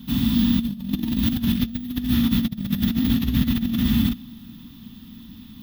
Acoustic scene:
cafe